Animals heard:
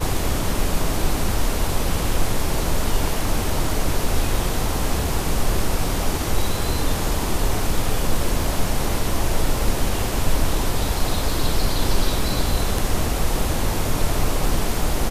Black-throated Green Warbler, Ovenbird